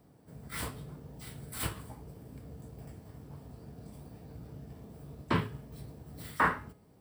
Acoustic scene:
kitchen